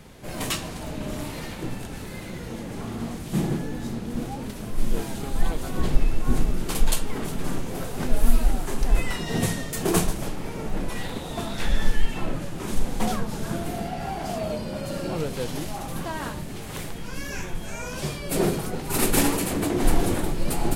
zone de securite
filed-recording, Kalina, machine